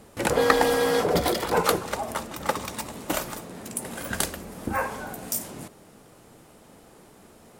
Recorded with Tascam DR-44WL on 19 Nov 2019 Berlin
Supermarket checkout cash register till receipt printout and change